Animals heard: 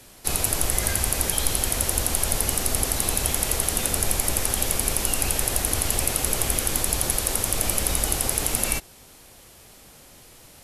Wood Thrush